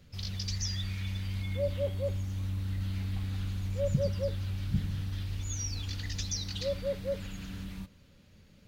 a Serin sings close, then enters a distant Hoopoe call, an airplane, other birds (Great Tit, Blackbird, Serin, Sparrow), flies, distant detonations... Recorded in Pine-Wild Olive forest-Scrub near Puebla del Río, S Spain (Doñana area). I like a lot the weird screeching sound you can hear several times in this recording (1:10-1:30) but can make no suggestion as to source. Can you help? ME66 + MKH30 mics to Shure FP24 and Iriver H120, M/S decoded
ambiance, hoopoe, spring, serin, field-recording, south-spain, birds, nature